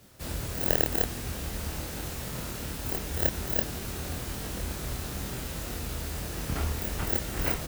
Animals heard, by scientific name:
Modestana ebneri